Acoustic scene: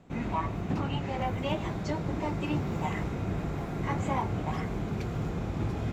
subway